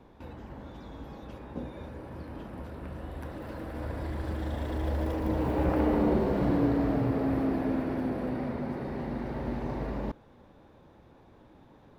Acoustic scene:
street